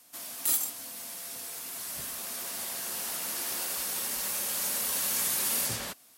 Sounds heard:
cutlery dishes, running water, vacuum cleaner